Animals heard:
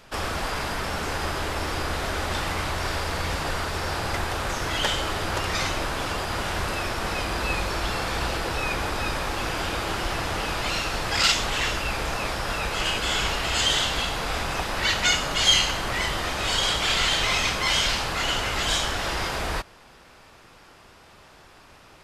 Crimson-fronted Parakeet